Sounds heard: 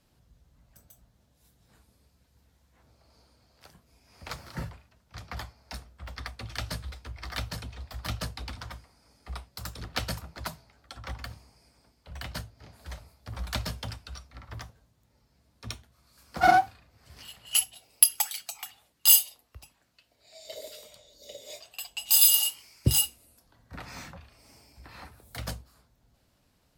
cutlery dishes, keyboard typing